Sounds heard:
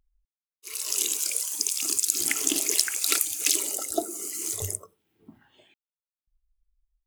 sink (filling or washing), domestic sounds and home sounds